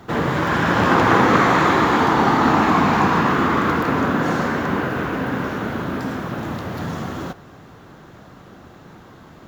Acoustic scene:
street